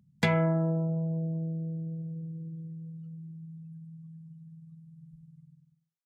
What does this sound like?
Single note played on an acoustic guitar from bottom E to the next octave E
guitar, acoustic-guitar, acoustic, pluck, single-note